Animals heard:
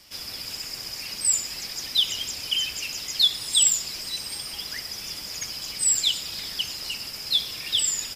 Southern Black-Flycatcher